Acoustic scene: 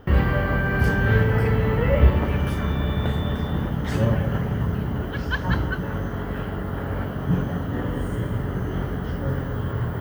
park